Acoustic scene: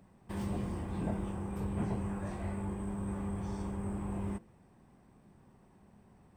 bus